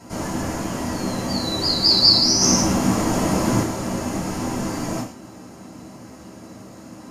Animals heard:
Black-throated Blue Warbler, Hermit Thrush